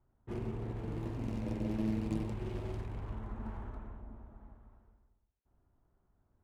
Harley Davidson XLCH 1974 1
Harley Davidson XLCH 1974, 1000 cc, during riding recorded with Røde NTG3 and Zoom H4n. Recording: August 2019, Belgium, Europe.
1974, Harley-Davidson, Motorcycle